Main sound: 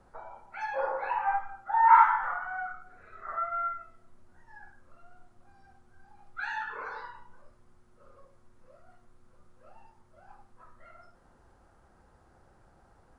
dog bark